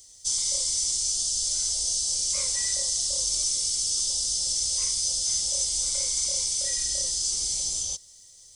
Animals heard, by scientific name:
Boana albopunctata, Boana lundii